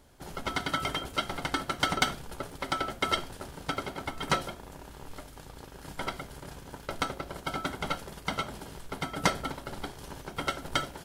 Japanese Ceramic Rice Pot
A traditional ceramic Japanese rice pot cooking a fresh pot of short-grain white rice. Recorded in a home in Shinagawa, Tokyo in December 2013.
rice, hissing, boiling, pressure, cooker, bubbling, clattering, food, kitchen, wet, metal, Tokyo, traditional, bubble, boil, stove, cook, hot, kettle, cup, steam, Shinagawa, water, cooking, pot, Japan, froth, ceramic